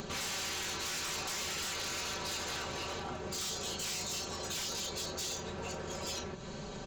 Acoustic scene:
kitchen